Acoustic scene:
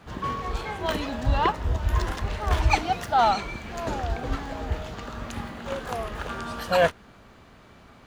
park